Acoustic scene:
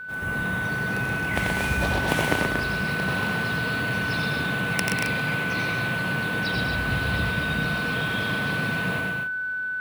park